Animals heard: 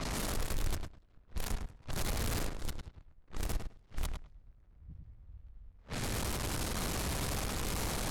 Canada Goose, Mallard, Red-winged Blackbird